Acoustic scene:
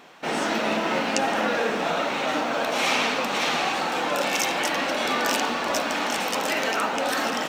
cafe